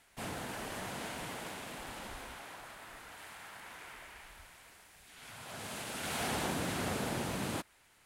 Beach, Pebble
Waves (moderate) against pebble beach.
Stereo XY-coincident pair @44k1Hz recording.